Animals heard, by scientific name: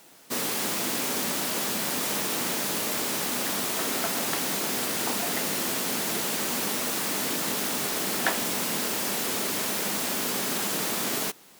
Chorthippus biguttulus